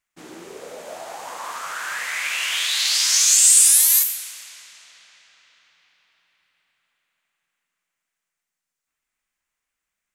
Simple uplifting sound, made on a rainy sunday. Try to use it in my trance music production.